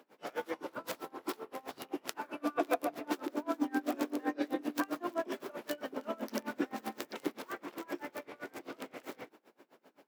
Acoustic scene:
residential area